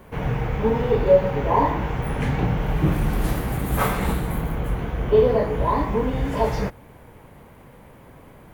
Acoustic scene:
elevator